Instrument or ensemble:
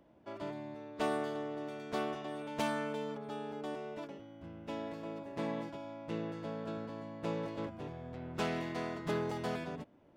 acoustic guitar